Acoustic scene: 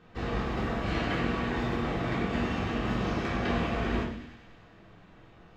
subway station